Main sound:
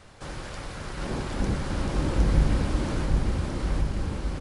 thunder